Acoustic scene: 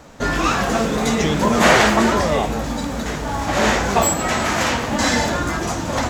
restaurant